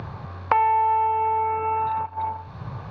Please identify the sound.
Piano a4 sound
sound of a4 piano key
a, a4, normal, note, piano, short